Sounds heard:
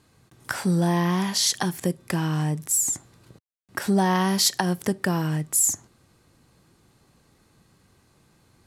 female speech and woman speaking, speech, human voice